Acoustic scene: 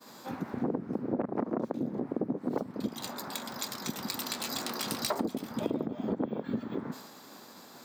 residential area